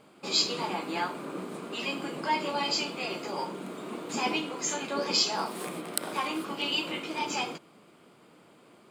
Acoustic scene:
subway